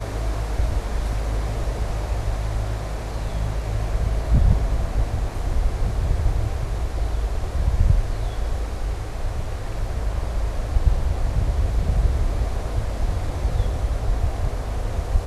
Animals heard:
Red-winged Blackbird